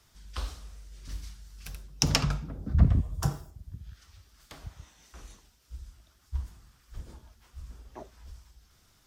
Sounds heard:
door open close, footsteps